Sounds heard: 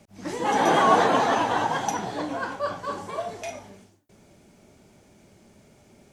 crowd, laughter, human group actions, human voice